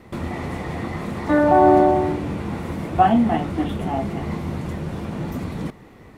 Recorded with Tascam DR-44WL on 19 Nov 2019 Berlin
Recorded from inside train U8